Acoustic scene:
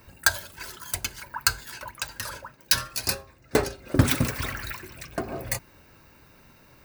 kitchen